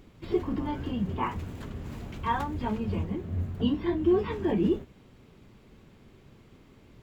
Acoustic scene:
bus